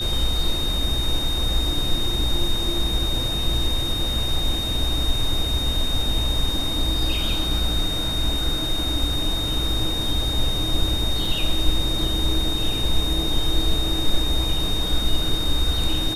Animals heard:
Blue-headed Vireo, Red-eyed Vireo